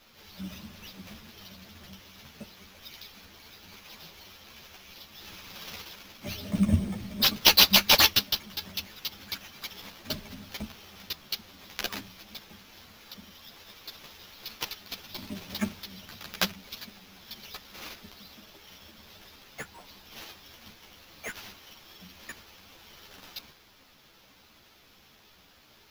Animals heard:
Chestnut Weaver, Red-cheeked Cordonbleu